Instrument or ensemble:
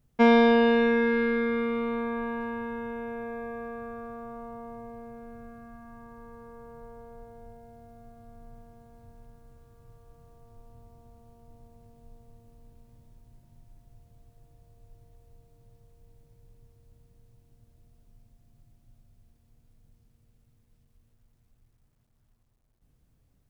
grand piano